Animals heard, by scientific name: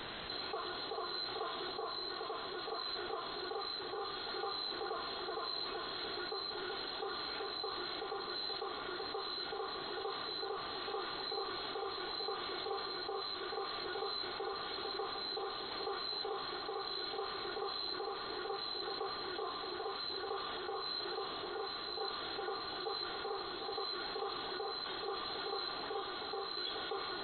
Boana faber, Leptodactylus notoaktites